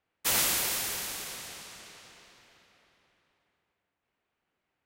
Lightning (thunderbolt)
The sound of lightning created with a synthesizer.
hiss, noise, smash, thunder, thunderbolt